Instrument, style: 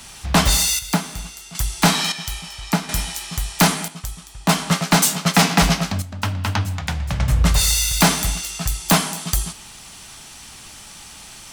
drum kit, rock